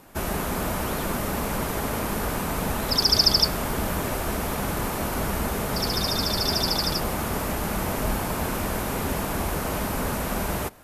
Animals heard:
Cassin's Finch, Dark-eyed Junco